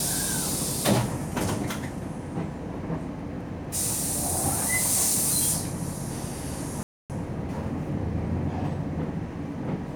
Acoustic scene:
bus